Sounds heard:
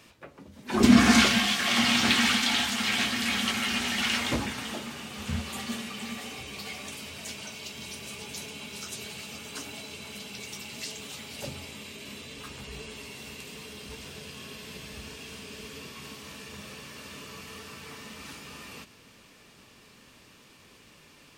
running water, toilet flushing